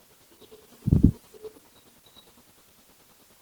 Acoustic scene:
park